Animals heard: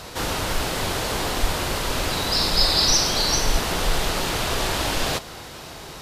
Magnolia Warbler